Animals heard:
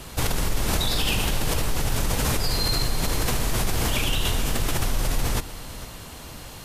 Red-eyed Vireo